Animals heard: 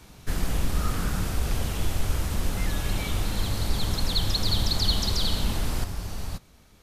American Crow, Ovenbird, Wood Thrush